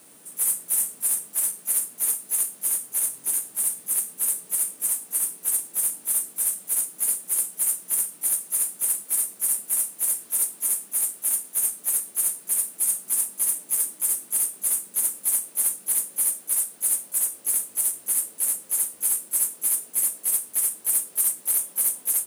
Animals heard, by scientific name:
Liara magna